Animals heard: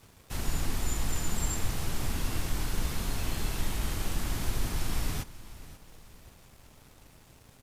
Black-throated Green Warbler, Golden-crowned Kinglet